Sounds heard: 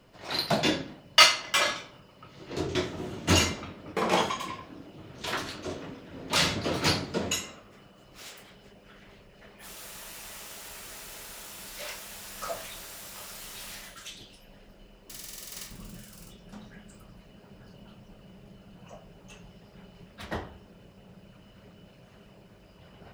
cutlery dishes, running water